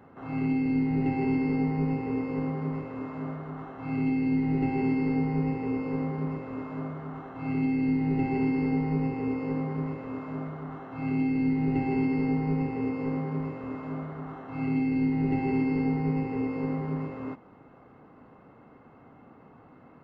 Synth Wave
Manipulated, loops, music, beep, loop, song, electronica, bop, created, beat, electronic, Sample, sound, track, dance